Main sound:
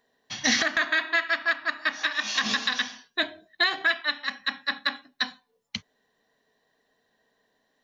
laughter